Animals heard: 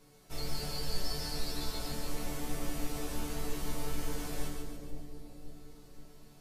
Yellow-rumped Warbler